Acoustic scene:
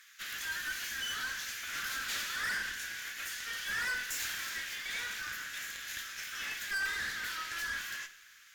crowded indoor